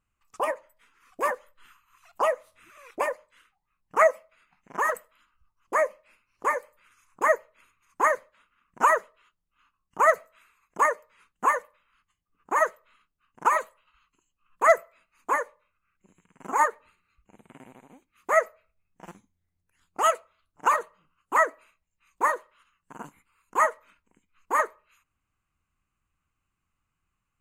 Chihuahua Barking
A wheezy old Yorkie/Chihuahua named Larry barking over and over and over again
yorkshire-terrier, yip, wheeze, incessant, nonstop, dog-barking, yorkie, chihuahua, dog, yap, barking